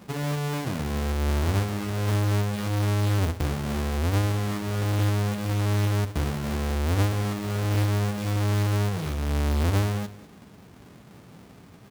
bend bass174
game, hit, digital, music, sample, loop, video, sounds, synthesizer, chords, drum, synth, 8-bit, samples, melody, drums, awesome, loops